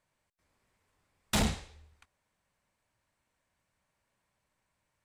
A gunshot sound that I made by Banging my hand down on my wooden dining room table.